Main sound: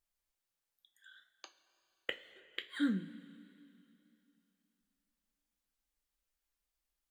cough